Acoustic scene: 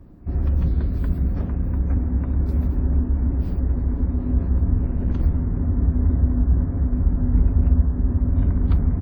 car